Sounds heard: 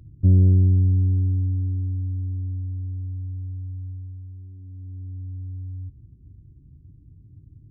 bass guitar, guitar, plucked string instrument, musical instrument, music